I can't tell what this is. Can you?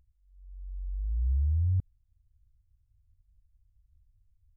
reverse bass
just a reversed 808